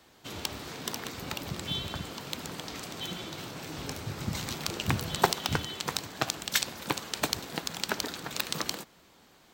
Rain, car, steps
rainy day, cars moving and steps